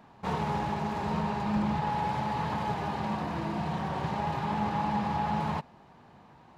Sound of tractor on landfill. Tracktor starts working using lifter. Recorded on Zoom H4n using RØDE NTG2 Microphone. No post processing.